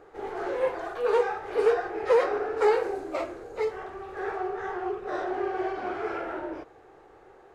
California Sea Lions, recorded municipal wharf 2, Monterey Bay, California